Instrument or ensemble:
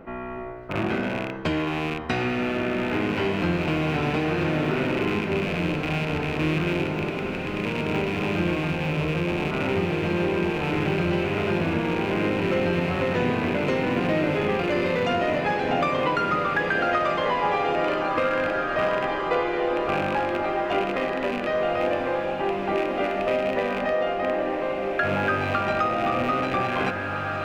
solo piano